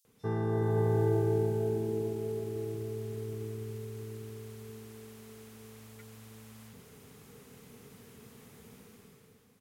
yamaha Am7
Yamaha acoustic guitar strum with medium metal pick. Barely processed in Cool Edit 96. First batch of A chords. Filename indicates chord.
acoustic, am7, free, guitar, minor, sample, sound, yamaha